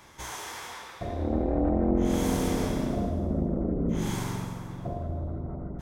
Right Behind The Wall c 3
Just a simple Drone inspired by DooM (PSX) soundtrack, Quake or anything similar.
2 Samples, 2 Synth used
No this is not me breathing, its a Monster thats right round the Corner in Front of you (behind you, if you arent cautios !)
Now you can decide to continue walking forward, or stay where you are.
doom, drone, quake